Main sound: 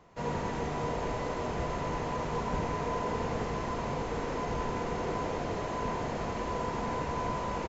fan